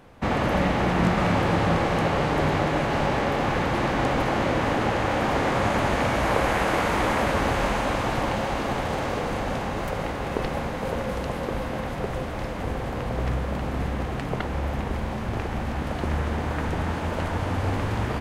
Japan Tokyo Edo-Dori Evening Walk Cars Motor Bridge Honk Screeching
One of the many field-recordings I made in Tokyo. October 2016. Most were made during evening or night time. Please browse this pack to listen to more recordings.
bike, car, cars, city, engine, field-recording, honk, honking, Japan, motor, motorbike, motors, screeching, street, tire-screech, Tokyo, traffic, walking